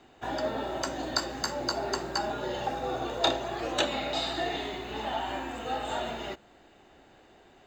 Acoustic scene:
cafe